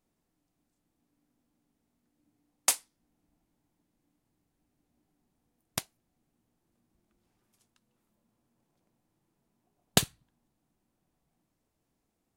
SLAP WOOD SMACK BODY
DESK, WOOD, SMACK